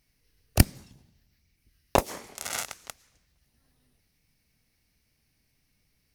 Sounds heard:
fireworks, explosion